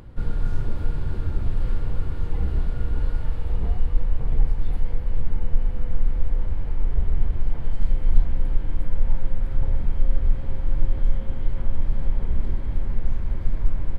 Inside of the Gandia's train
This excerpt describes the inside sound of Gandia’s train on afternoon. (Valencia, Spain).
Recorded with binaural Zoom H4n about 19h30 on 13-11-2014